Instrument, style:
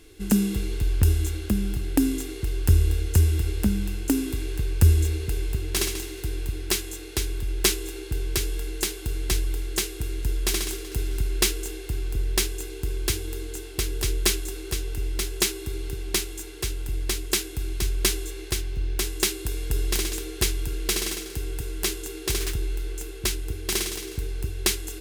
drum kit, latin